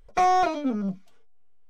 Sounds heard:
wind instrument and woodwind instrument, musical instrument, music